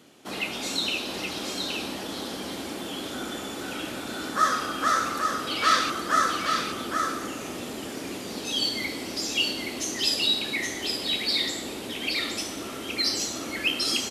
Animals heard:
American Crow, Gray Catbird